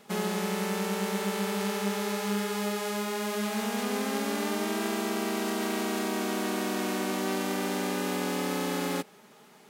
testing new generator. this one seems to imitate F1 racing some sort of.